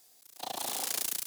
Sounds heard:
insect, wild animals, animal